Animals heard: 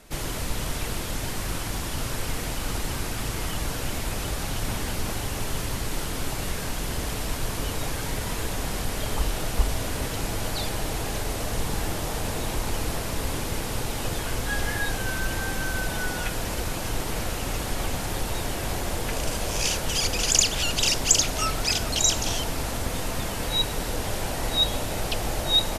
White-browed Sparrow-Weaver